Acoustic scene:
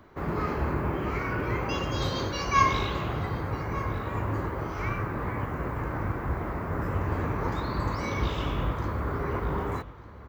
park